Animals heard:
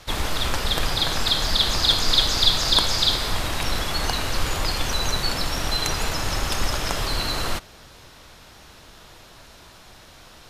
Ovenbird, Winter Wren